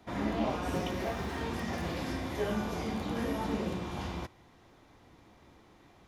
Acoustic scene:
cafe